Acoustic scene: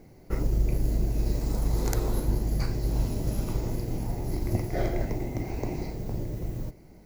elevator